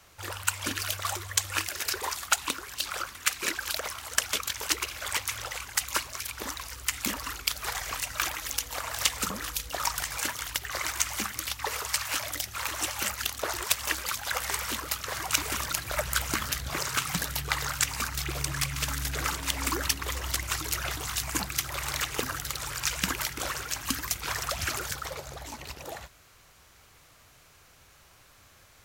Legs splashing in flowing water 2
legs splashing in water